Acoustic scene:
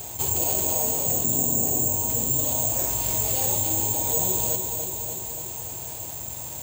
cafe